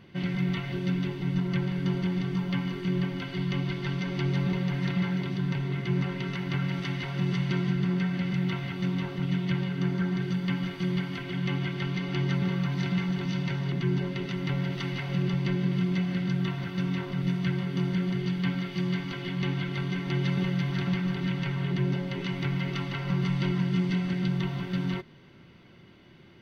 tapehead dulcimer LONG LOOP
Here's another Loop created with my experimental one string Dulcimer using an old casstte player head as a pickup. This one's a long ambient loop that can be used as a backing track or chopped up. The sound was created using numerous vst effects in reaper. It's always great to hear what other people create too :0)
ambient, dulcimer, loop